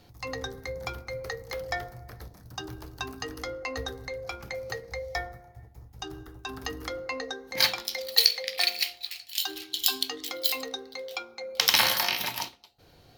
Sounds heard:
keyboard typing, keychain, phone ringing